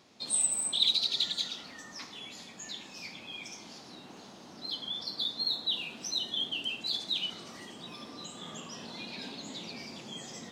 20170618 city.garden.robin
Robin singing at close distance, Blackbird singing and city park ambiance in background. Recorded on Duque da Terceira Park (Angra do Heroismo, Azores, Portugal) using a PCM-M10 recorder with internal mics
birds, birdsong, blackbird, field-recording, forest, nature, park, robin, spring